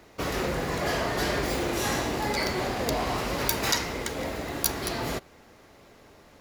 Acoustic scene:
restaurant